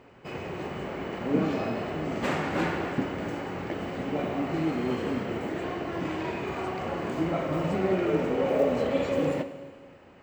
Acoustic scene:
subway station